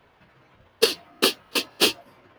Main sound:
sniff